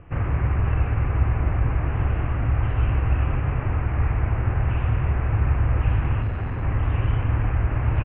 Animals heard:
Red-eyed Vireo